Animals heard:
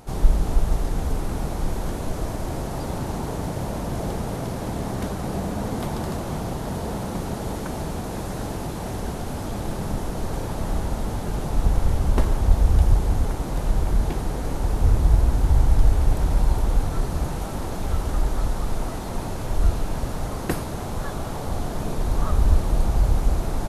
Canada Goose